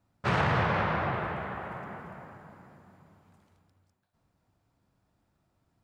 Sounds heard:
explosion